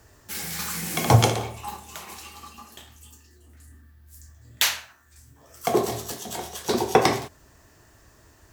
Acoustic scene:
restroom